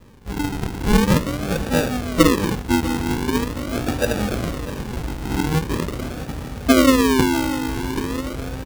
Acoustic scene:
restaurant